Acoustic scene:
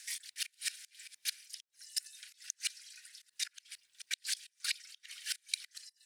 kitchen